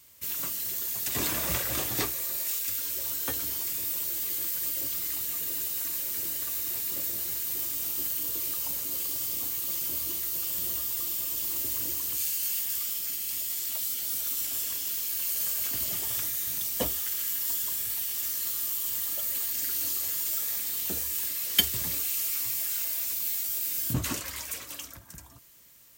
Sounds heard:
cutlery dishes, running water